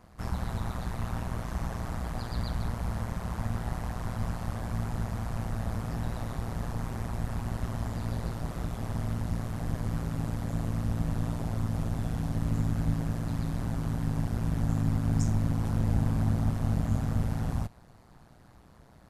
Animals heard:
American Goldfinch, Red-eyed Vireo, unidentified bird